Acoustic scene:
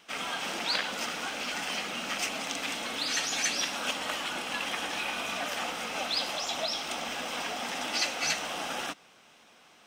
park